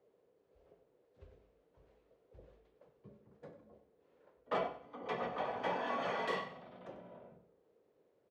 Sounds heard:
cutlery dishes, footsteps, wardrobe drawer open close